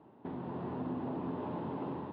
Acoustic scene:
street